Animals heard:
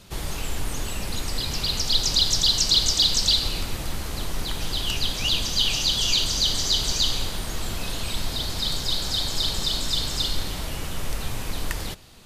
Blackburnian Warbler, Ovenbird, Red-eyed Vireo, Scarlet Tanager